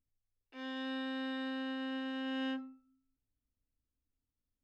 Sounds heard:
bowed string instrument, musical instrument, music